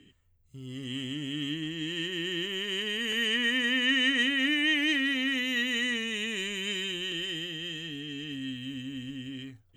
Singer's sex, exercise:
male, scales